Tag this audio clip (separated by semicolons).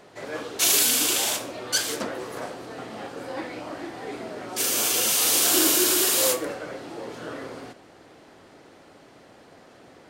espresso; shop; coffee; barista; cappucino